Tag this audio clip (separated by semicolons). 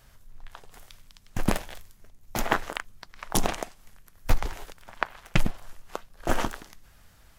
boots; dirt; footsteps; gravel; scuff; shoes; short; stop; walk